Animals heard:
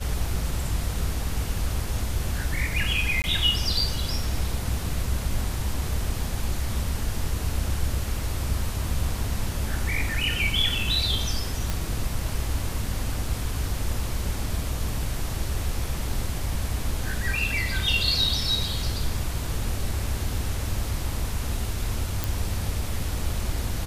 Ovenbird, Swainson's Thrush